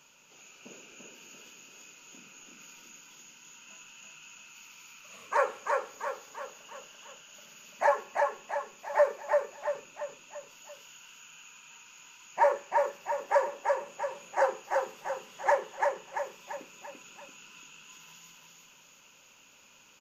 Golden Retriever "Bud" barks at nighttime fireworks
My Golden Retriever Bud, barks at fireworks on the 4th of July, 2015 (about 10:45pm).
Recorded in Southeast U.S.